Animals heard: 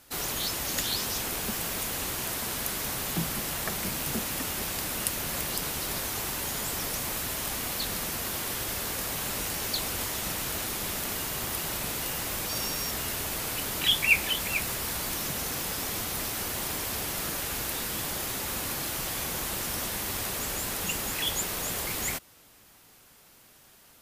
Common Bulbul